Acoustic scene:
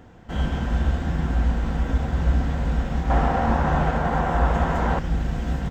residential area